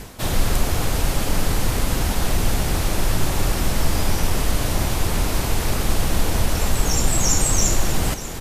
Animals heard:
Black-and-white Warbler, Black-throated Green Warbler, Ovenbird